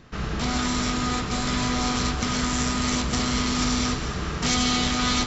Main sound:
slide rail